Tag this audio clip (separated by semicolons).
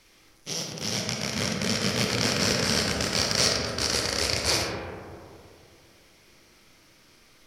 creepy; shoe